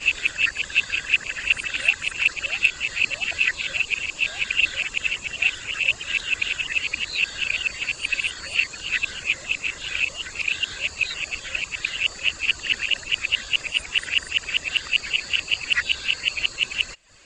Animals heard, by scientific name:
Boana bischoffi, Elachistocleis bicolor, Scinax perereca, Sphaenorhynchus surdus